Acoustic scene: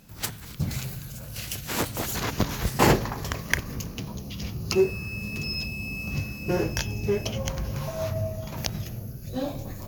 elevator